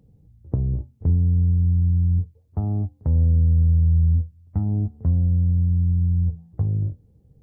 Dark loops 102 bass wet version 3 60 bpm
This sound can be combined with other sounds in the pack. Otherwise, it is well usable up to 60 bpm.
60, 60bpm, bass, bpm, dark, loop, loops, piano